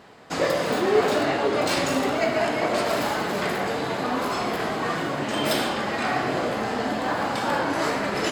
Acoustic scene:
restaurant